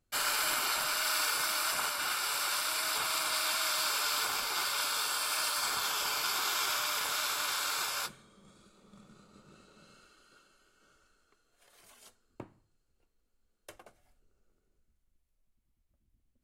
ekspres potwor monster
That's how my coffee express sounds like while cleaning. Something like lord Vader, don't you think?
ZOOM h5
coffee-express, puff, scary-breath